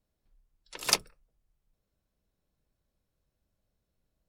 Car key inserted into ignition
Simply car keys inserted into ignition station. Noise removed with Audacity